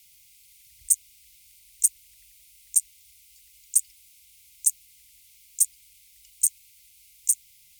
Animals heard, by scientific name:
Eupholidoptera schmidti